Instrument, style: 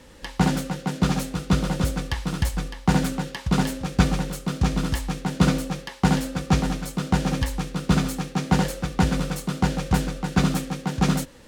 drum kit, latin